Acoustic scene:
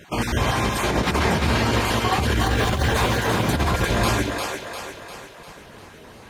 cafe